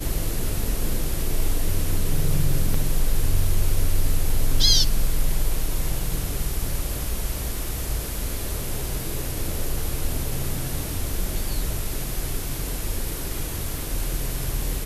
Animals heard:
Hawaii Amakihi